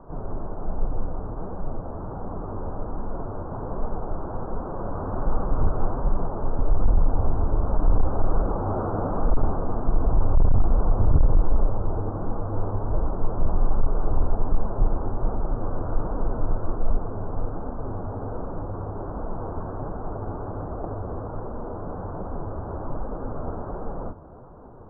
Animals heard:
Hawaii Amakihi, Hawaiian Hawk